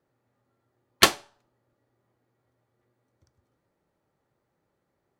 Snap Trap
Mouse trap snapping.
cheese, mouse, ouch, snap, trap